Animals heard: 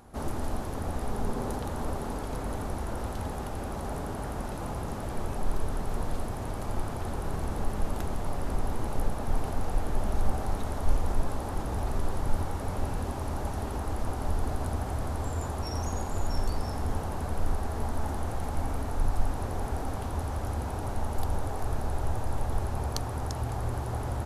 Brown Creeper